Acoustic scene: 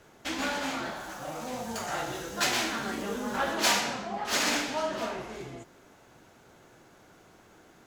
crowded indoor